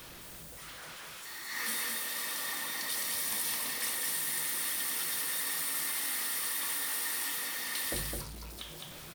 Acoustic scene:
restroom